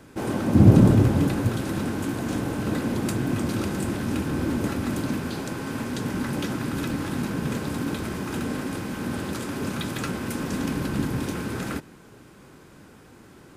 rain and thunder from outdoor break area
Rain and thunder recorded at an outdoor break area outside a workplace
thunder, patio, ambience, work, outdoor, field-recording, weather, rain, nature